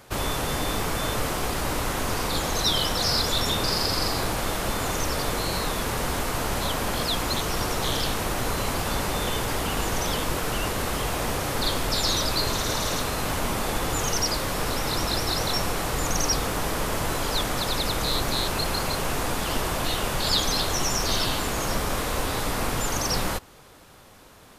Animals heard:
Fox Sparrow, Green-tailed Towhee, MacGillivray's Warbler, Mountain Chickadee, Western Tanager